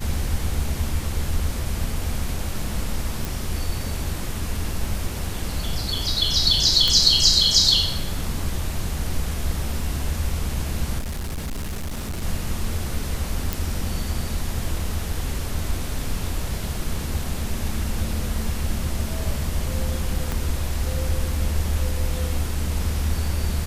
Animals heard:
Black-throated Green Warbler, Mourning Dove, Ovenbird